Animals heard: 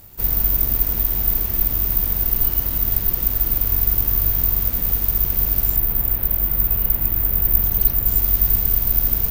Golden-crowned Kinglet, Hermit Thrush